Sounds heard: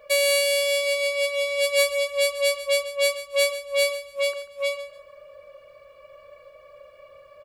harmonica, musical instrument, music